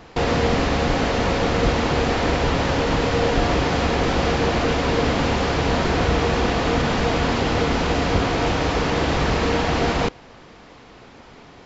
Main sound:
fan